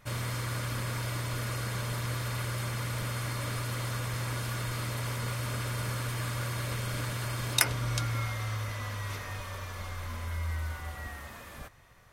Hitachi DS T7K500 - 7200rpm - FDB
A Hitachi hard drive manufactured in 2006 close up; spin up, and spin down.
This drive has 3 platters.
(HDT725050VLAT80)
hard, rattle, machine, drive, disk, motor, hdd